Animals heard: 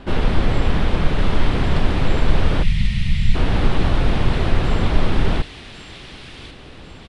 Brown Creeper